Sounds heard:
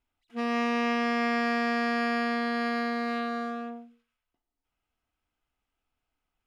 wind instrument and woodwind instrument, musical instrument, music